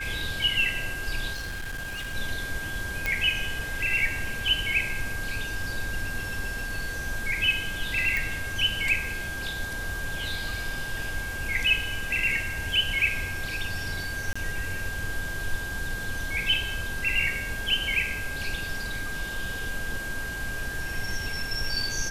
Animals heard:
American Robin, Black-throated Green Warbler, Red-eyed Vireo, Red-winged Blackbird